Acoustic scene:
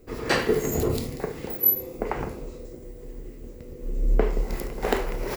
elevator